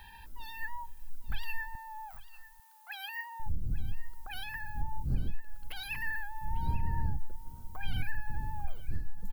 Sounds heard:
meow, cat, domestic animals and pets, animal